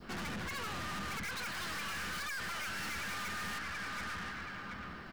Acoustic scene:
car